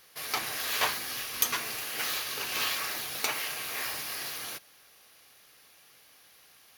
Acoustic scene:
kitchen